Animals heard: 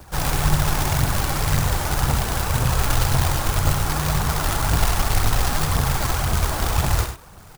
Tufted Titmouse